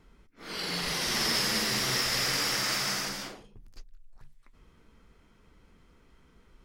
Balloon Inflate 6
Recorded as part of a collection of sounds created by manipulating a balloon.
Balloon, Blow, Breath, Inflate, Machine, Plane, Soar